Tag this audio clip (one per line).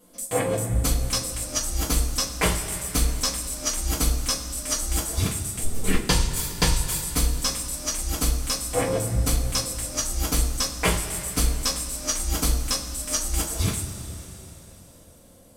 sampling
rhythm
pads
drum-loop
loop
beat
percussion-loop